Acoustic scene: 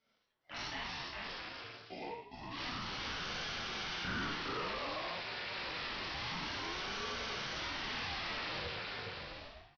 restroom